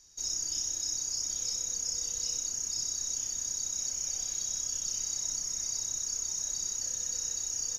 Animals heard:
Amazonian Trogon, Gray-fronted Dove, unidentified bird